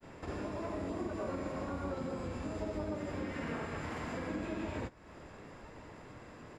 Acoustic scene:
subway station